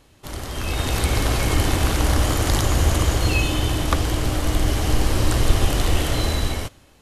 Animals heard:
Black-capped Chickadee, Tufted Titmouse, Wood Thrush